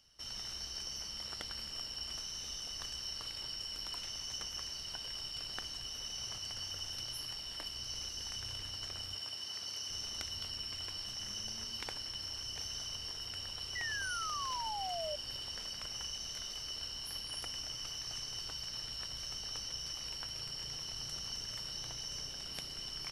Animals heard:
White-eared Ground-Sparrow